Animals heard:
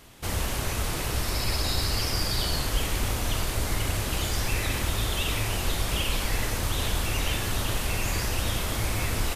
Black-headed Grosbeak, Orange-crowned Warbler